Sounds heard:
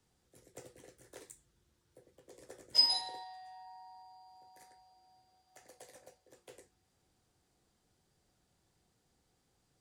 bell ringing, keyboard typing